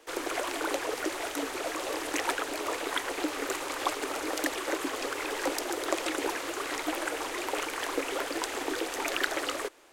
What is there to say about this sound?
GLUCKERN 12SEK
babbling, brook, creek, flow, gurgle, liquid, relaxing, river, stream, trickle, water